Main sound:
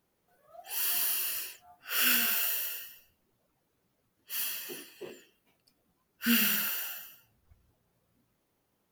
sigh